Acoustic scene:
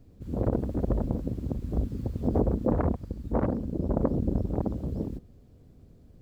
park